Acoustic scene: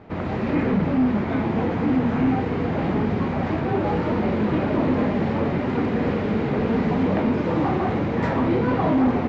subway station